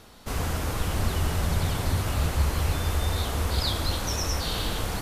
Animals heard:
Fox Sparrow